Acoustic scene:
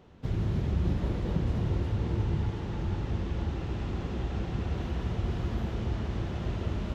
subway